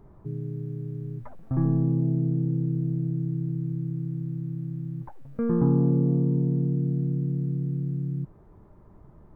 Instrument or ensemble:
electric guitar